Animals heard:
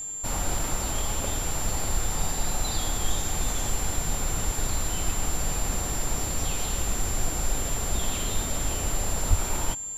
Blackburnian Warbler, Red-eyed Vireo